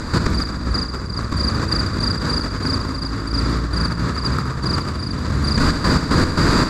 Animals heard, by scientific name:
Gryllus bimaculatus